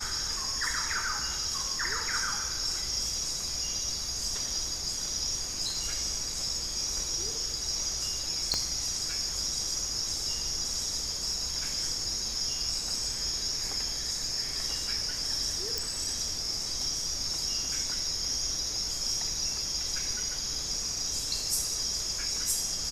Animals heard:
Amazonian Motmot, Buff-throated Woodcreeper, Gray Antbird, Thrush-like Wren, unidentified bird